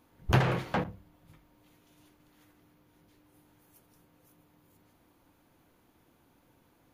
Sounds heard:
wardrobe drawer open close